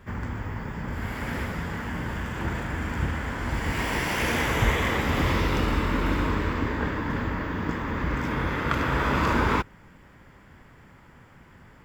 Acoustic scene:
street